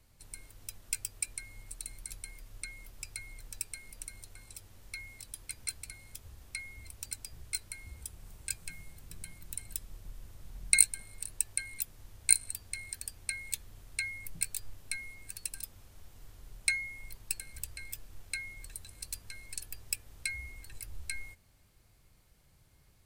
Fluorescent lamp is not working properly and flickering instead at the end of its life.
Recorded by Sony Xperia C5305.